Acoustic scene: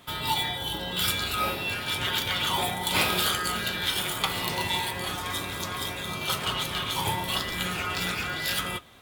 restroom